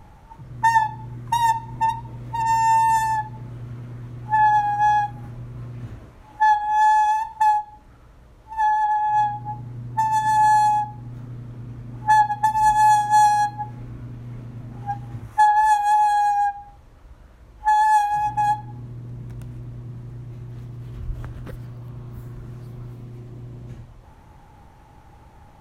Homemade paper whistle
I literally blew on a regular sheet of paper to produce a whistle sound
home-made, homemade, instrument, whistle